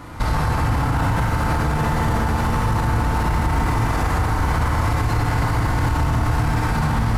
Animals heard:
Common Yellowthroat